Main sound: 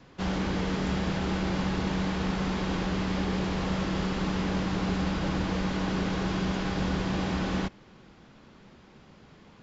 pump